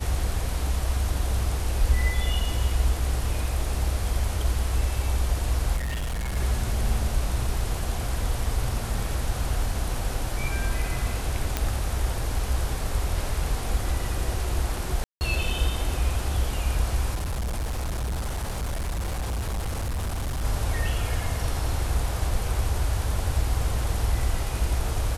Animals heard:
Wood Thrush